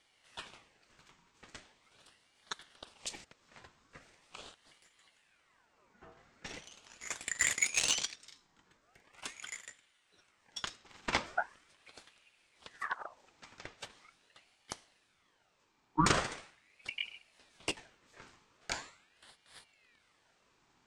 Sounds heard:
door open close, footsteps, keychain